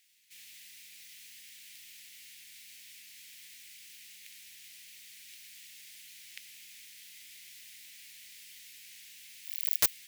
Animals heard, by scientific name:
Poecilimon nobilis